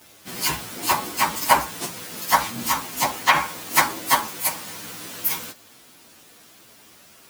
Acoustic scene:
kitchen